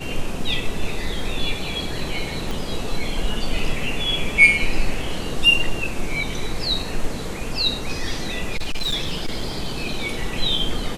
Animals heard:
Apapane, Hawaii Creeper, Iiwi, Red-billed Leiothrix